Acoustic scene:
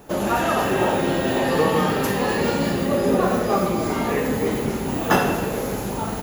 cafe